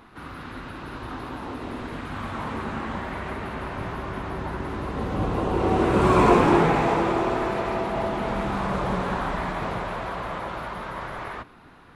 23.07.12 cricets and cars
23.97.2012: recorded at night near of Warta river in Poznań (Poland). Intense sounds of passing by cars, trucks and tramways mixed with thecrickets music. Recorder - zoom h4n (internal mikes).
car, cricets, grasshopper, meadow, noise, park, Poznan, road, street, tramway, truck